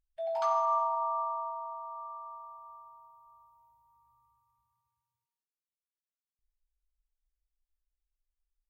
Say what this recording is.
Celesta Chime
Chime for a cartoon spy game/movie.
bell, Chime, Chimes